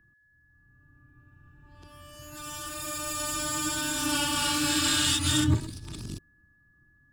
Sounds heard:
screech